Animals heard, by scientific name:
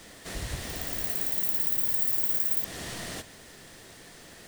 Chorthippus biguttulus